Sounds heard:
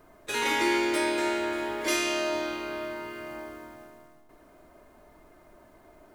harp, musical instrument, music